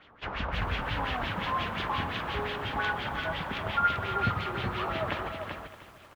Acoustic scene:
park